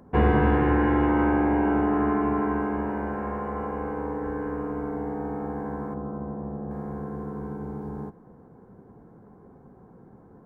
Low Piano Minor 2nd + Timpani hit long resonance
Low minor second interval in a grand piano plus a timpani attack, with long resonance.
tension, scary, piano, dramatic-dissonance, suspense, long-resonance, timpani